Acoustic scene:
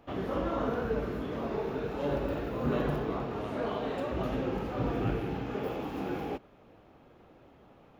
subway station